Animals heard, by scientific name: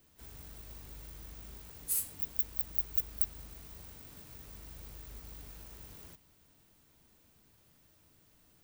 Poecilimon propinquus